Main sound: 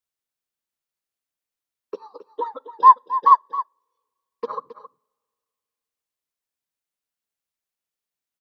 cough